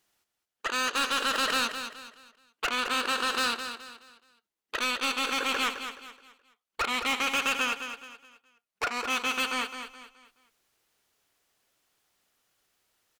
I´m taking care for a while a baby parrot, he is still too young to speak but he makes interesting noises